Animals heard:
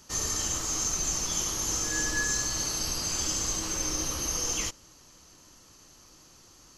Black-faced Antthrush, Cinereous Tinamou, Gray-fronted Dove, White-winged Becard, unidentified bird